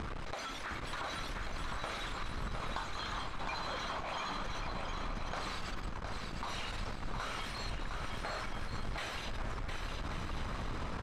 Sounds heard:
shatter, glass